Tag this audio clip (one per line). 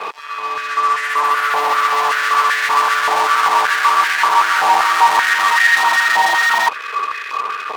audiopaint
bell
sinewaves